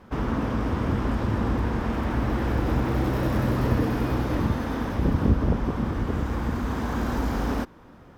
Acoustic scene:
street